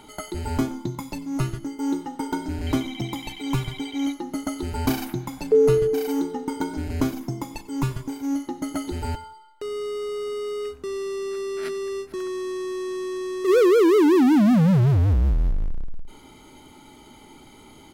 Game Setup
Game music project
Background, game, music, one, Studio